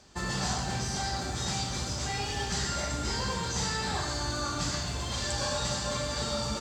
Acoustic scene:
restaurant